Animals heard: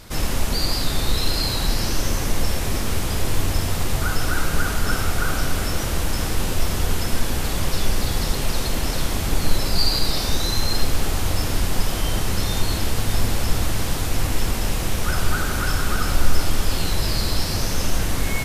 American Crow, Black-throated Blue Warbler, Eastern Wood pewee, Hermit Thrush, Ovenbird